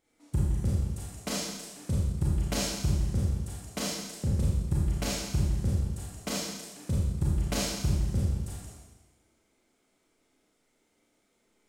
breakbeat hiphop A4 4bar 96bpm
Simple beat recorded from Octatrack, processed with Analog Heat. Four bars, 96 BPM. 4/6
breakbeat, hiphop